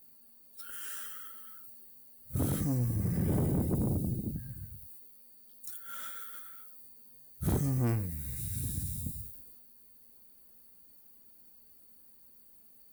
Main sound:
sigh